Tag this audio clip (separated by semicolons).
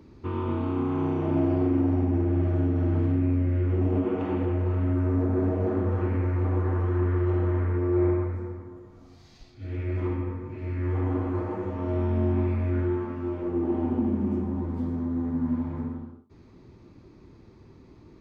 city; field-recording; lunacy